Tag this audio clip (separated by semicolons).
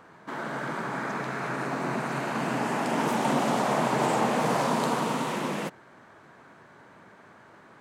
street; passing; traffic; by; ambiance; city; road; cars